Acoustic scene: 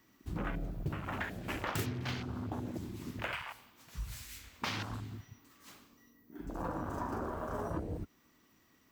elevator